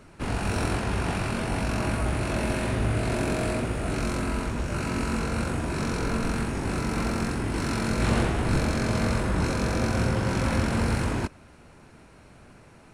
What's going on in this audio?
03.11.11: about 14.40. In front of the Cultural Center Castle in Poznan, Sw. Marcin street. General ambience: sound of the traffic, passing by trams and cars, noise made by workers renovating the castle.